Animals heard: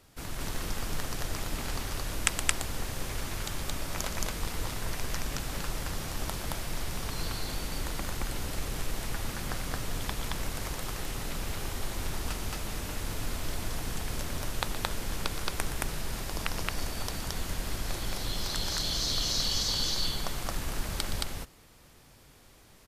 Black-throated Green Warbler, Blue-headed Vireo, Ovenbird